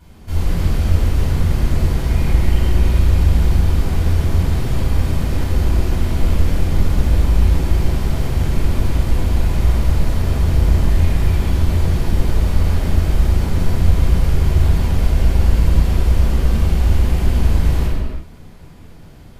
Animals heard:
Swainson's Thrush